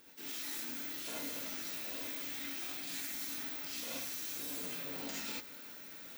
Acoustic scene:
restroom